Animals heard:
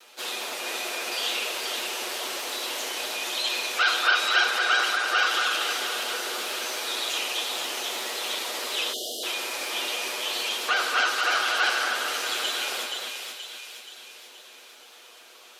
American Crow, Cedar Waxwing, Eastern Wood pewee, Red-eyed Vireo, Tufted Titmouse